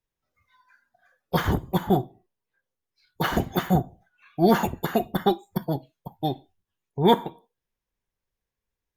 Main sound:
cough